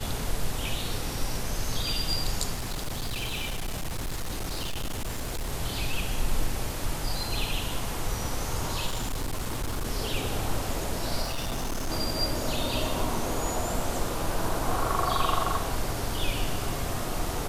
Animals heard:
Black-throated Green Warbler, Broad-winged Hawk, Hairy Woodpecker, Red-eyed Vireo, Unknown